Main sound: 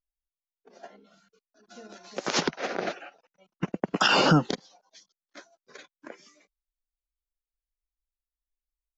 cough